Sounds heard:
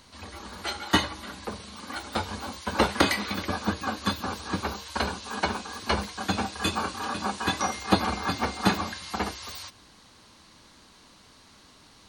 bell ringing, cutlery dishes, phone ringing, running water